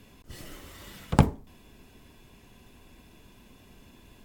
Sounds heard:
drawer open or close, domestic sounds and home sounds